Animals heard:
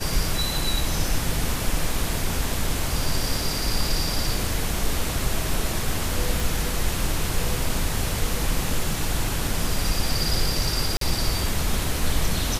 Black-throated Green Warbler, Dark-eyed Junco, Mourning Dove, Ovenbird